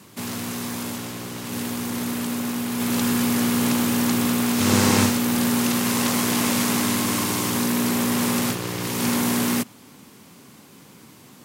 Soma Ether Recording Electromagnetic field
Recorded with Ether from Soma and H2N Field Recorder